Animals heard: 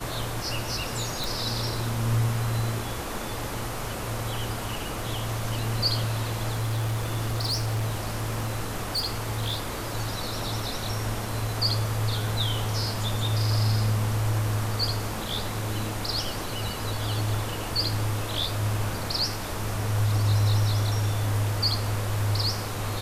Dusky Flycatcher, Fox Sparrow, MacGillivray's Warbler, Mountain Chickadee, Western Tanager